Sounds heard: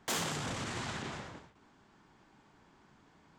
boom, explosion